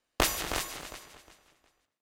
A percussive synth sound with delay.
This is part of a multisampled pack.